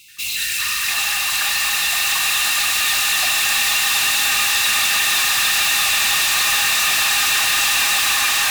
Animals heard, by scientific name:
Eugryllodes escalerae